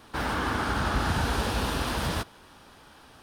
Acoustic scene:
street